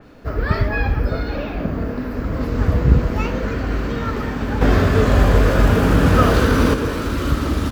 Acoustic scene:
residential area